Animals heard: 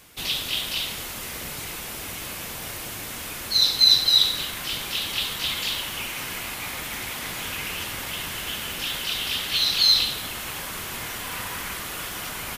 Black-collared Apalis, Gray-backed Camaroptera